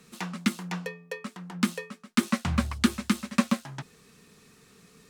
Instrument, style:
drum kit, funk